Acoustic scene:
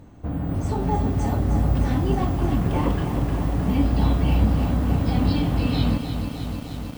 bus